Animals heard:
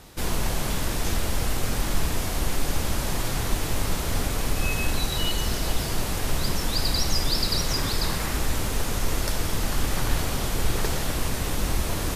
Common Yellowthroat, Hermit Thrush, Magnolia Warbler